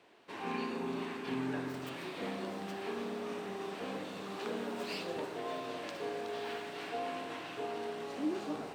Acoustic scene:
cafe